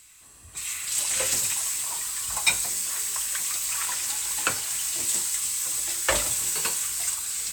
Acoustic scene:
kitchen